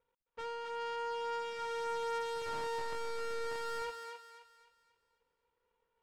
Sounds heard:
trumpet, brass instrument, musical instrument, music